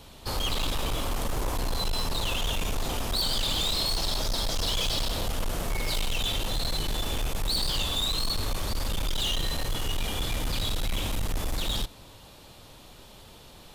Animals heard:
Black-capped Chickadee, Blue-headed Vireo, Eastern Wood pewee, Hermit Thrush, Ovenbird